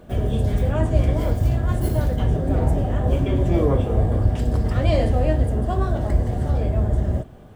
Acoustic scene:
crowded indoor